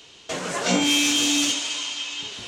Overload noise sound occurs when error PA and mic operation.